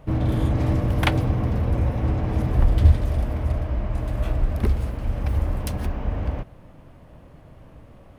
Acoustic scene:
car